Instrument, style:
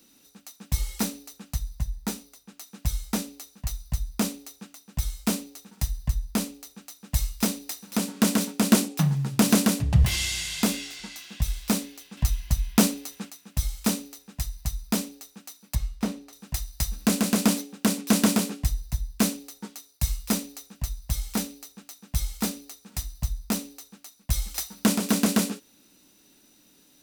drum kit, funk